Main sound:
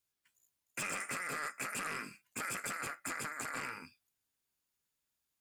throat clearing